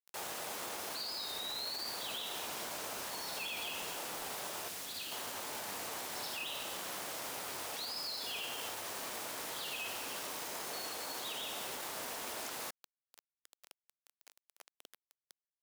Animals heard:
Black-throated Green Warbler, Eastern Wood pewee, Red-eyed Vireo